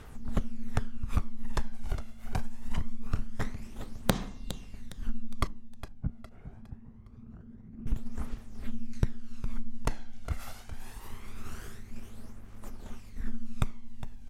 Basket Ball
basket, sport, basketball, ball